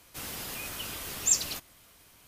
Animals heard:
Speckled Mousebird